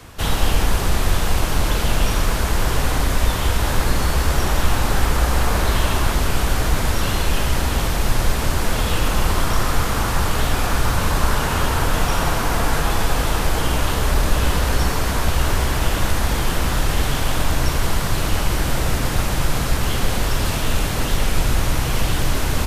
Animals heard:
Red-eyed Vireo